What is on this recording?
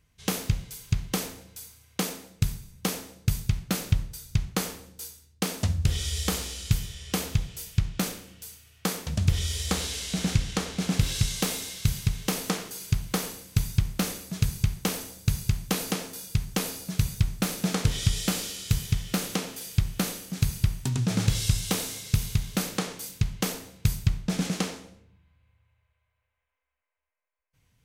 Hard hitting rock drums 140 bpm.